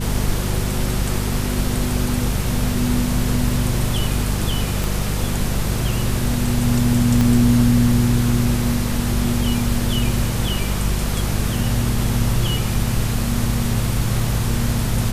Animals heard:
American Robin